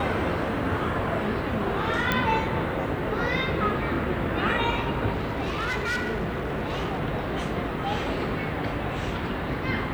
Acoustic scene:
residential area